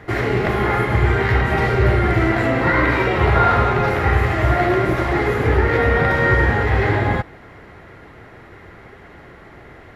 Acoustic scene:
crowded indoor